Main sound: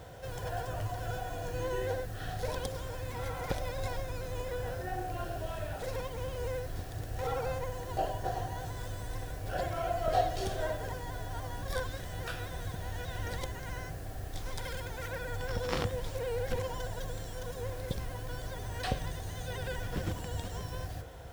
mosquito